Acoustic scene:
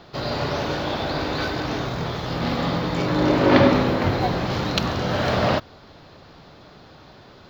residential area